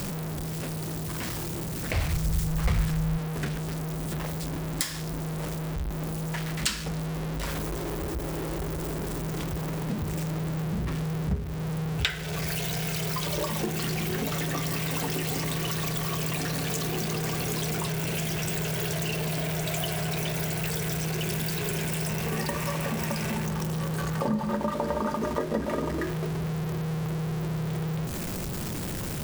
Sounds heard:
door open close, footsteps, light switch, running water